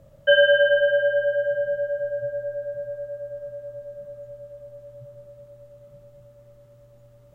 Meditation bell, hit with a mallet. Recorded with a Blue Yeti microphone.
meditation, mallet, bell